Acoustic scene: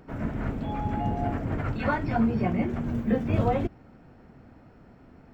bus